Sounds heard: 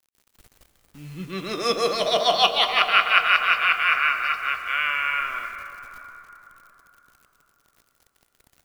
laughter, human voice